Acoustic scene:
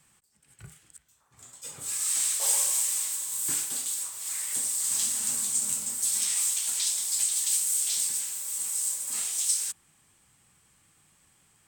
restroom